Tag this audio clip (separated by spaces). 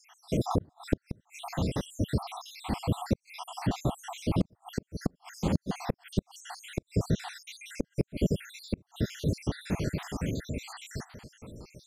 thunder field-recording rain storm nature thunderstorm berlin close-up